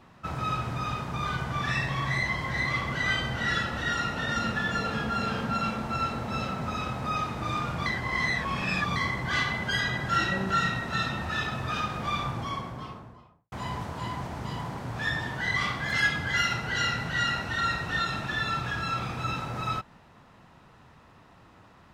red legged seriema
Teritorial calls from a pair of Red-legged Seriemas. Recorded with a Zoom H2.
exotic, aviary, tropical, seriema, birds